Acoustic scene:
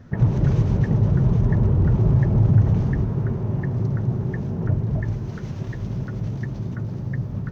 car